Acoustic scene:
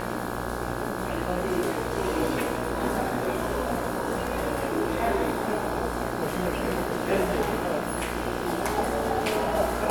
subway station